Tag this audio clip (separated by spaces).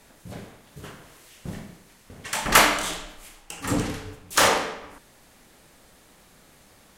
wooden wood slam sound door